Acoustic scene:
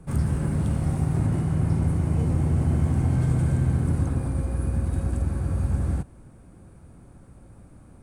bus